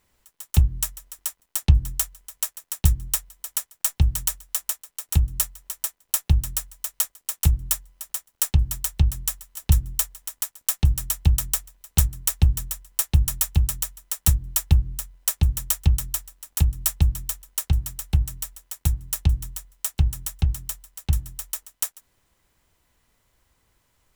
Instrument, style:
drum kit, afrocuban